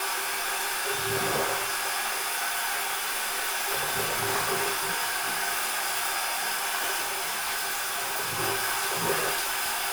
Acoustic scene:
restroom